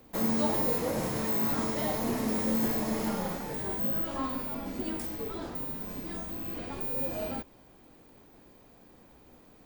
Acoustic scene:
cafe